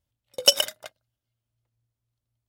Ice Into Martini Shaker FF295
Dropping ice into martini shaker, ice hitting metal